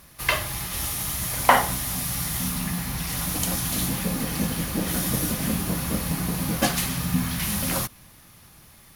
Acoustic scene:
restroom